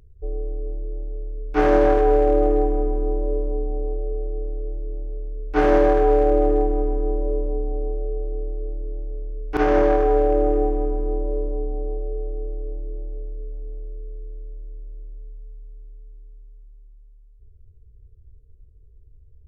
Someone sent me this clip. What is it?
Large bell with 8 strikes. 4 seconds between strikes; long tail.